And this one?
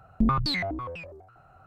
FX SH4
I recorded these sounds with my Korg Monotribe. I found it can produce some seriously awesome percussion sounds, most cool of them being kick drums.
fx, analog, sample-and-hold, percussion, monotribe